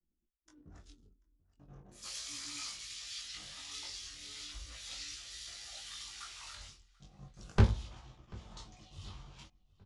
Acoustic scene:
kitchen